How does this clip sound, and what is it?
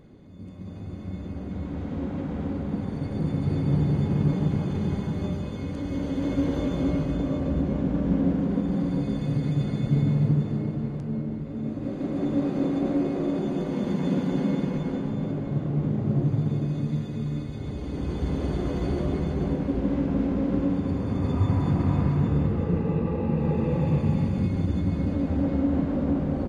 In the belly of the beast
A soundscape I created for fun that can best be described as sounding like standing inside some kind of giant living monster.
Created using a voice sample reversed and slowed down and a drum sample slowed down.